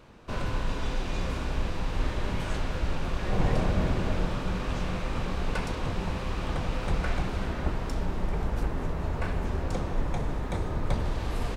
Manc Construction Site 4 MS pre-matrixed
The construction site outside my office window that's been annoying the
hell out of me for the last year, so I thought I would record it!
I recorded this with a figure of eight and a cardioid for MS, but I haven't decoded it yet so I don't know how it turned out!
construction, building, manchester, industrial, external